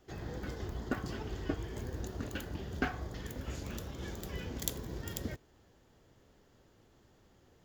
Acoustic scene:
residential area